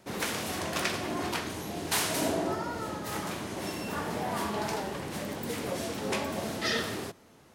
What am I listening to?
People are shopping in a supermarket. You hear plastic bags, the beeping of the cash register, people talking, someone is handling boxes.
Recorded in Köniz, Switzerland at a Migros.